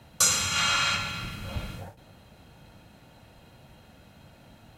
"808" drum sounds played through an Orange Amplifiers "Micro Crush" miniamp recorded for stereo ambiance in the original Batcave. These work well as drum layers under more conventional sounds, and in other creative ways. Recording assisted by Steve and Mikro.